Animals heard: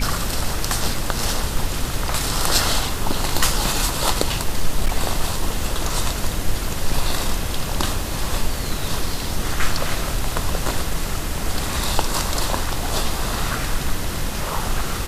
Black-throated Blue Warbler